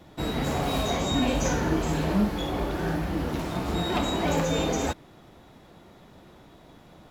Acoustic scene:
subway station